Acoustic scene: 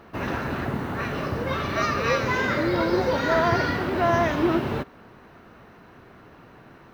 residential area